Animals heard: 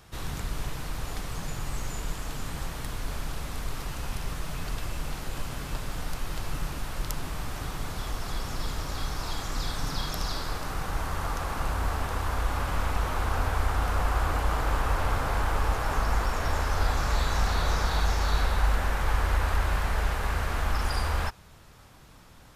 Blackburnian Warbler, Ovenbird, Red Squirrel, Red-breasted Nuthatch